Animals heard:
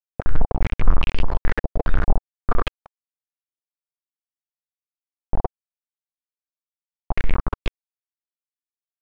House Finch